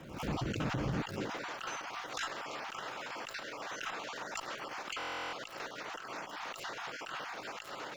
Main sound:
valve